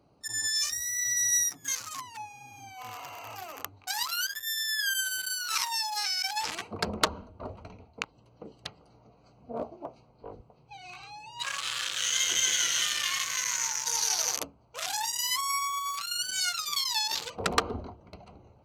Door Squeak Close
My 100 year old pantry door opening and closing, recorded using an Olympus VN-6200PC digital voice recorder. This is an unedited file. It is very squeaky!
door, squeak, squeaky, squeaky-door